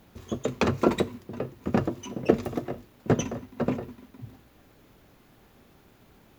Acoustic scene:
kitchen